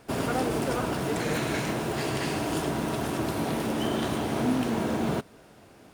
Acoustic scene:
park